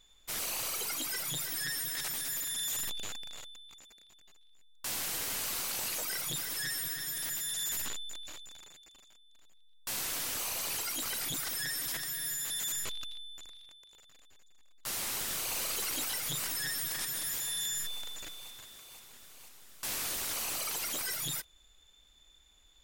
Cyber Noise - GrainSynth
Noise generated with GrainSynth